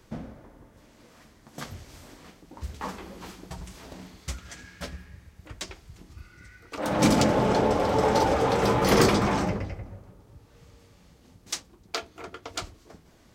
An elevator trip in old panel 9th floor USSR house.
Wall-button
press: elevator call.Elevator arrives, doors opens, i walk in.An
elevator trip up from lowest floor to highest.Recorded with Zoom H2,
4-mics mode, then filtered a bit and mixed manually.
doors, close, up, household, elevator, open, house, lift, city